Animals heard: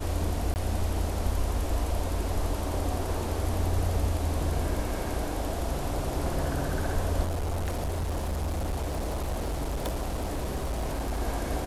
Downy Woodpecker